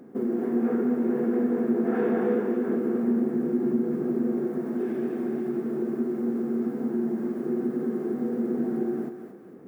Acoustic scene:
subway